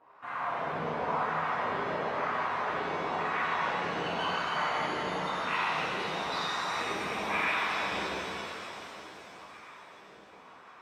Omsk Victory park 10mono
Athmosphere in the Victory park, Russia, Omsk. Slightly into the interior of the park, lake wetland. Loud sound of bird. Hear noise of cars from nearby highway.
Mono cardioid.